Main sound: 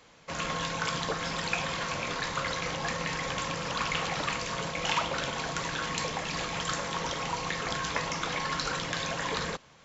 pump